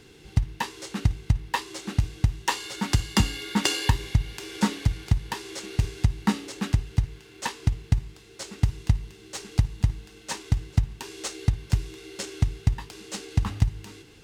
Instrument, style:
drum kit, latin